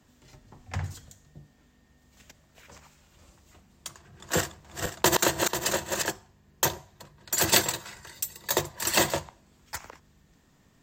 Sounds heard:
cutlery dishes, wardrobe drawer open close